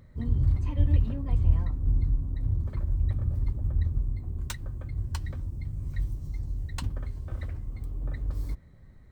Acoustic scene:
car